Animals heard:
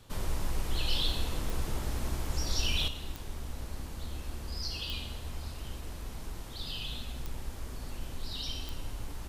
Red-eyed Vireo